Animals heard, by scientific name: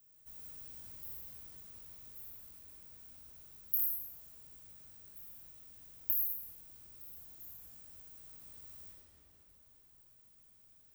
Isophya rhodopensis